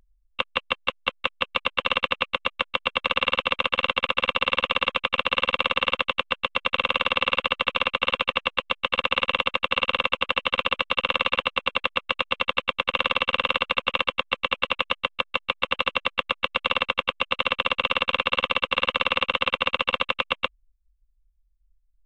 Geiger Counter Clicks
The sound of a geiger counter. Simulated, using Benboncan's beautiful click sound and bash and sox to create a semi-random, organic feel to it.
Plaintext:
HTML: